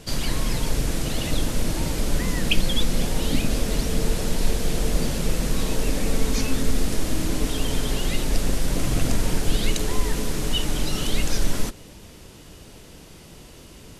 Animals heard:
Chinese Hwamei, Hawaii Amakihi, House Finch